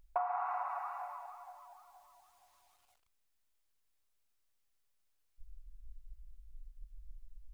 Krucifix Productions extinct bird chirp
extinct like bird chirp sound effect
birds, dinosaur-bird, forest